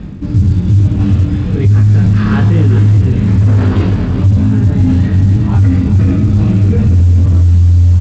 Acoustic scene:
cafe